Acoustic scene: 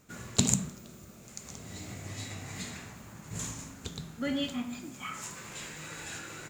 elevator